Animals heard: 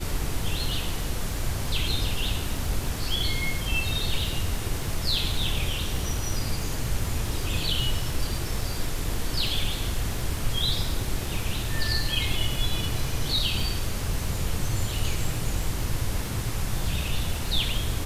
Black-throated Green Warbler, Blackburnian Warbler, Blue-headed Vireo, Hermit Thrush, Red-eyed Vireo